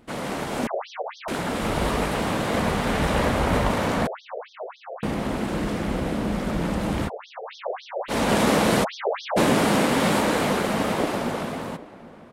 Sea recorded from Tonnara platform
date: 2011, 08th Dec.
time: 10:30 AM
gear: Zoom H4 | Rycote Windjammer
place: Tonnara Florio (Favignana - Trapani, Italy)
description: Recording made during the Ixem festival 2011 in Favignana island (Trapani, Sicily). This shot was taken in 'Tonnara Florio' from the platform onto the sea, where fishermen hitched the net to catch tunas, between the two islands (Favignana and Levanzo). You can hear the waves of a rough sea and the constant presence of wind (I wanted to leave that one as it is very similar to the filtering of the ear)
Tonnara, Favignana, waves-crashing, wind, sea, Trapani